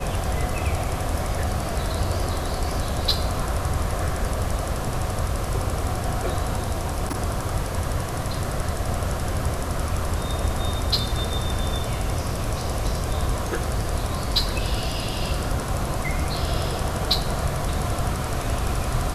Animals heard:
Red-winged Blackbird, Song Sparrow